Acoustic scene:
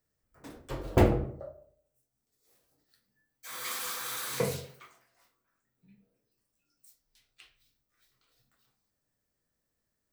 restroom